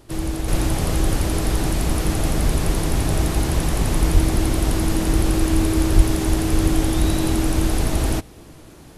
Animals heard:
Eastern Wood-Pewee